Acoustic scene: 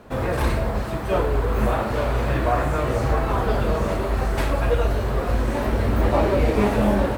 cafe